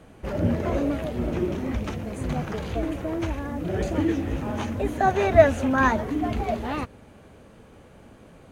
dec2016 Naiwasha Lake Slum ambient Kenya
Naiwasha Lake Slum ambient
Lake, Naiwasha